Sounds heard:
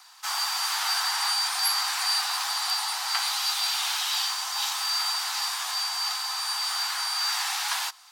vacuum cleaner